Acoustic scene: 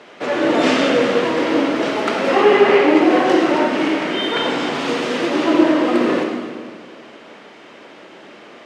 subway station